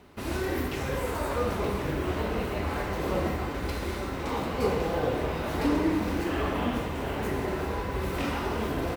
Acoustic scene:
subway station